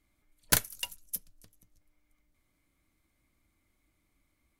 Loose spring.
{"fr":"Ressort qui lâche","desc":"Ressort lâchant.","tags":"ressort lache"}